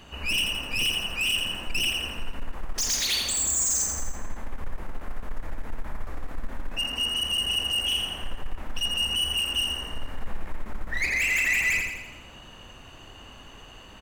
Recording of a Song Thrush (Turdus philomelos)on a Saturday evening in March in Perthshire/Scotland at the edge of a forest. AT3031 microphones, Shure FP-24 preamp into Olympus LS-10 recorder.